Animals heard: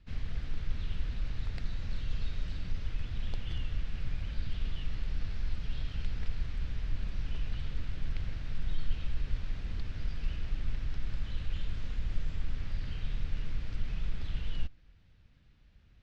Blackburnian Warbler, Ovenbird, Red-eyed Vireo, Scarlet Tanager